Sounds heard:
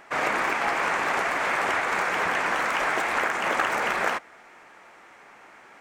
applause, human group actions